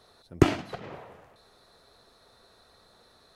Distant rifle shot with reverb
Distant possible rifle shot with reverb.
firearm, shot, shotgun, shooting, shoot, hunting, field-recording, fire, firing, distant, bang, gun